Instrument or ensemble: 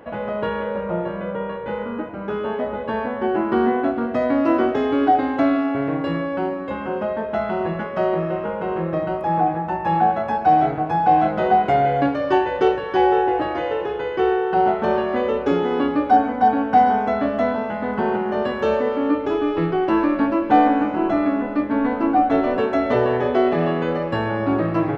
solo piano